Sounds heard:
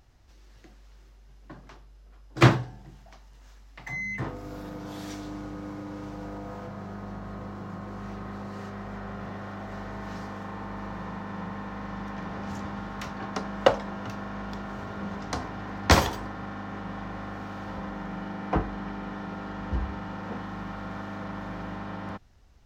microwave, wardrobe drawer open close